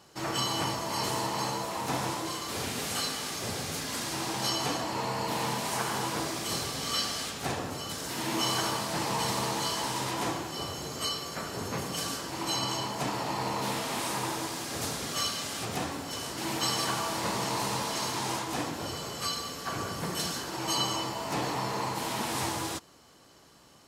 Mono industrial ambience.
I captured it during a shoot in a factory district.
Sennheiser MKH 416, an inline HPF was engaged hence the lack of low end.